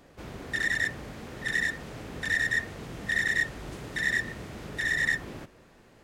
Crickets 05aug2009a
ambient, california, crickets, sherman-island